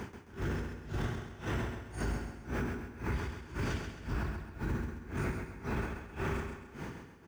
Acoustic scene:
residential area